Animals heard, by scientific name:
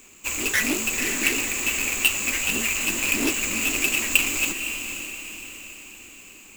Boana bischoffi, Leptodactylus latrans, Sphaenorhynchus surdus